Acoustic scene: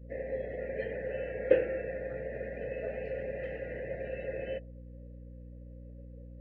cafe